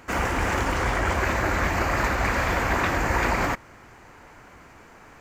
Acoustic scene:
park